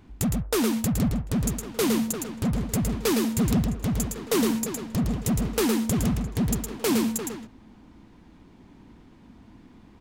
EXPERIMENTAL DRUMS 02
Drum loop created with EXD-80
120bpm, drumloop, EXD-80